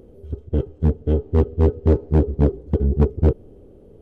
The putipù is a percussion instrument used in Neapolitan folk music and, generally speaking in the folk music of much of southern Italy. (An alternative name is "caccavella".) The name putipù is onomatopoeia for the "burping" sound the instrument makes when played. The instrument consists of a membrane stretched across a resonating chamber, like a drum. Instead of the membrane being stuck, however, a handle is used to compress air rhythmically within the chamber. The air then spurts audibly out of the not-quite-hermetic seal that fastens the membrane to the clay or metal body of the instrument.